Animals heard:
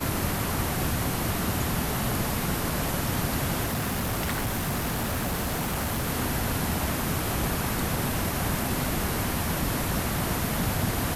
White-crowned Sparrow